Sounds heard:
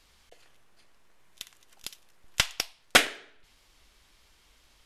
crack